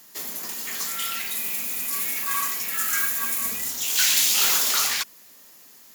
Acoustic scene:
restroom